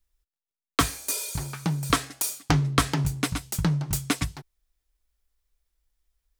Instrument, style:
drum kit, soul